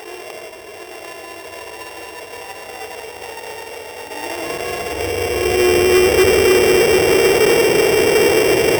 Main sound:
mosquito